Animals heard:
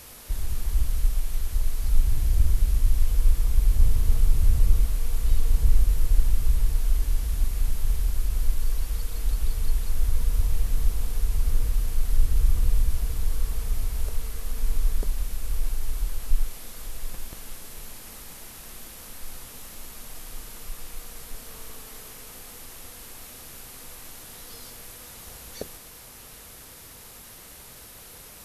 Hawaii Amakihi